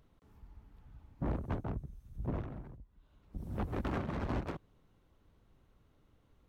Loud Wind
Loud, wind, outside